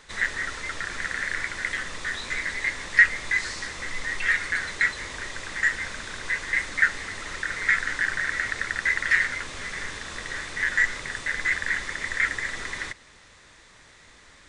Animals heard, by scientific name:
Boana bischoffi, Boana leptolineata